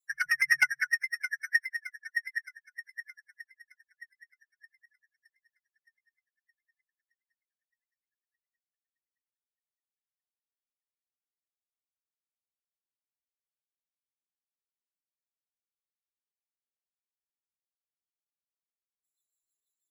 Trance Loop 3
Serum Pluck more punch